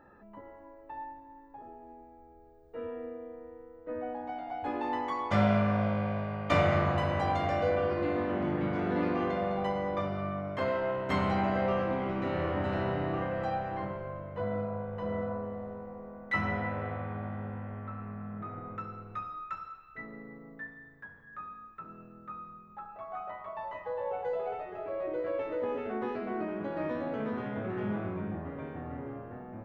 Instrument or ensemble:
solo piano